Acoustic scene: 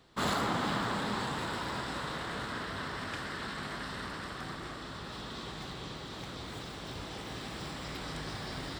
street